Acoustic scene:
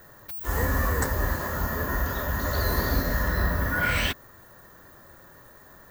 park